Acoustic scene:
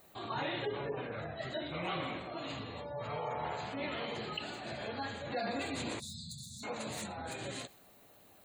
restaurant